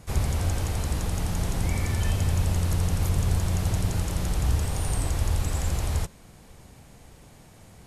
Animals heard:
Wood Thrush, unidentified bird